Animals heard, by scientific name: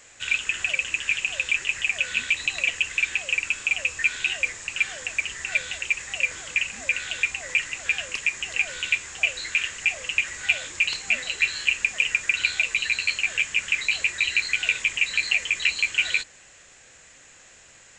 Boana leptolineata, Physalaemus cuvieri, Scinax perereca, Sphaenorhynchus surdus